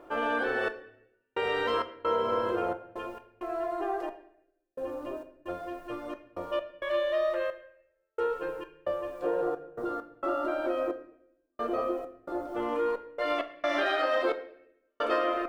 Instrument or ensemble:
wind octet